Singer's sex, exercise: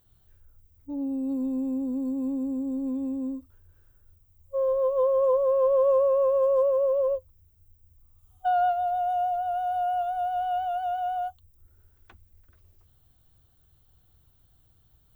female, long tones